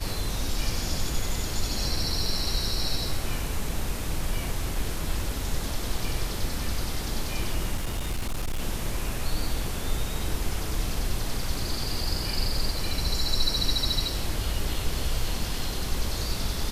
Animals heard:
Black-throated Blue Warbler, Chipping Sparrow, Eastern Wood pewee, Hermit Thrush, Ovenbird, Pine Warbler, Red-breasted Nuthatch, White-breasted Nuthatch